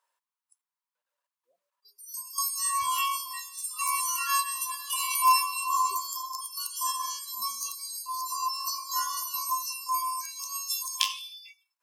This is a foreground sound. This is the sound of Chinese Iron Balls. It is a metal and heavenly sound. They have been cleaned noise that was in the sound. The sound has been recorded with a Zoom H4n recorder.
balls, chinese, clang, heavenly, iron, metal, metallic, ting